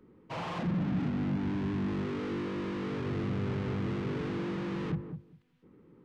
Sample taken from Volca FM->Guitar Amp.